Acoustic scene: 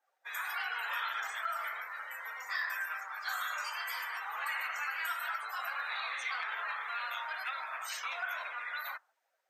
crowded indoor